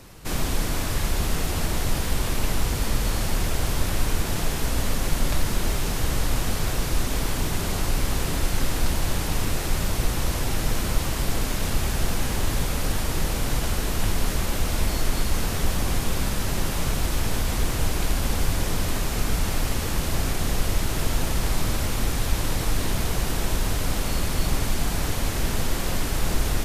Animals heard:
Black-throated Green Warbler